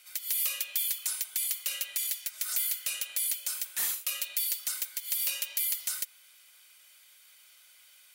A percussion topper for EDM genres, works for Dubstep, Future Bass, Trap, etc.
Made in Reaper.